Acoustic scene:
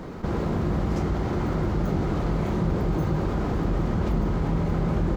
subway